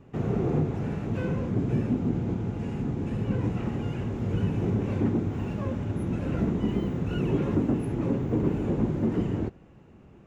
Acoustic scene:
subway